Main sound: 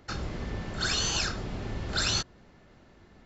slide rail